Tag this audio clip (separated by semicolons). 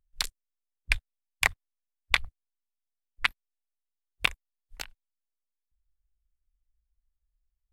stones; CZ; Pansk; Czech; Panska